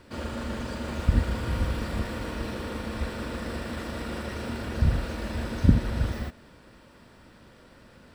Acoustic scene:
residential area